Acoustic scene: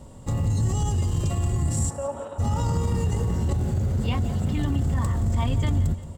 car